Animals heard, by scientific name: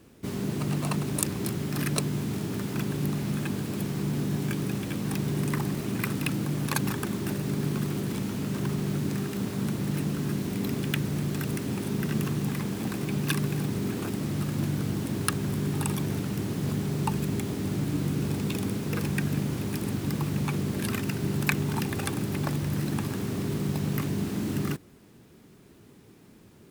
Steropleurus brunnerii